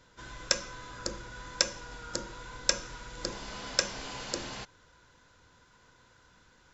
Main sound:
valve